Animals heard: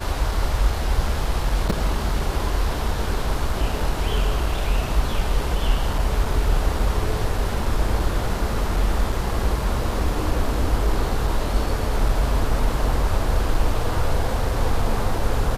Eastern Wood pewee, Scarlet Tanager